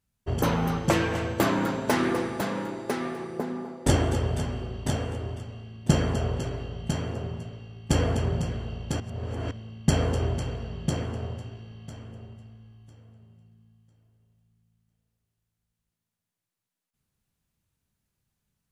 Recorded in stereo on a Boss BR-8. MIDI guitar played through a Roland GR-33 guitar synthesizer. Original sound design.
dark, ethnic, film, guitar, midi-guitar, percussion, synthsized